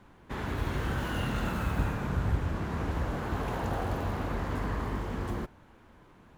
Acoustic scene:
street